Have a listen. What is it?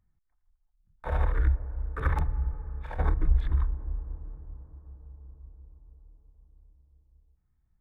Reaper voice effect
Heavy editing of a fog horn recording vocoded with my voice to sound like a Reaper from the Mass Effect games. This one took me over an hour to master but I still think it needs work.
Reaper, Mass-effect, Robot